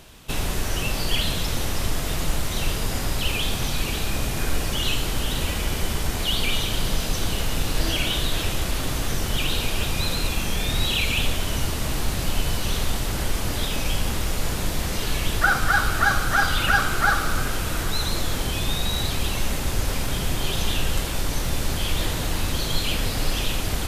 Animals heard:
American Crow, Eastern Wood pewee, Red-eyed Vireo, Tufted Titmouse